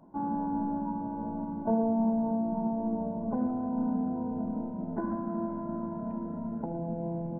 Recorded different signals from my cellphone Edited. ZOOM H1.